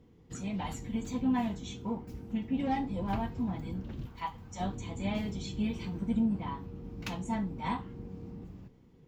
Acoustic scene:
bus